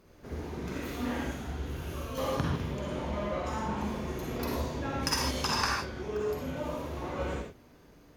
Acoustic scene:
restaurant